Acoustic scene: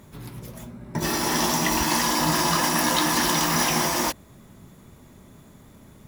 restroom